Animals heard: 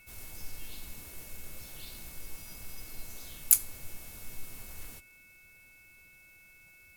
Black-throated Green Warbler, Red-eyed Vireo